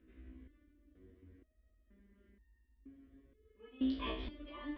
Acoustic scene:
elevator